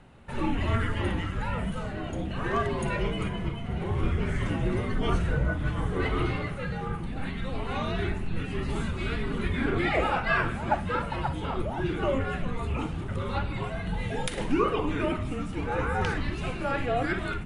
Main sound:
speech